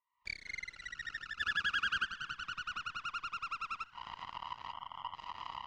Simple FX sounds created with an oscillator modulated by an envelope and an LFO that can go up to audio rates.
In this sound the LFO starts quite rapid, but still not really audio rate.
Created in Reason in March 2014